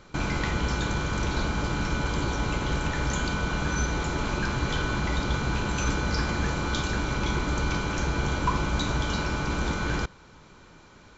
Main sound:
pump